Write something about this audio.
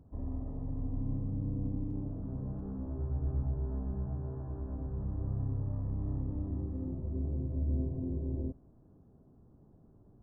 14 ca pads
score, ambience, music, atmos, intro, white-noise, soundscape, atmospheric, horror, suspense, atmosphere, background-sound